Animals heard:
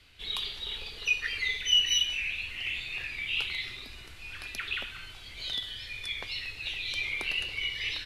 Hawaii Amakihi, Iiwi, Omao, Red-billed Leiothrix